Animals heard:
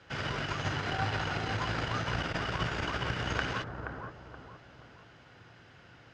Common Pauraque